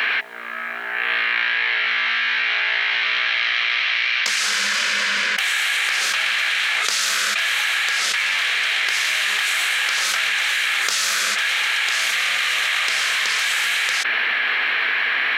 Metal Song Short15
Metal beat Short 15
Wrote/Recorded a metal guitar, bass, drums section at 240-bpm.
Guitar recorded direct into a Scarlett 18i20 then used Guitar Rig 5 plugin from Native Instruments.
EZBass for bass.
EZdrummer for drums.
Additional notes:
-12.4 LUFS integrated
-0.1 dB True Peak Max.
hope this helps and is useful for your next project.
cheers,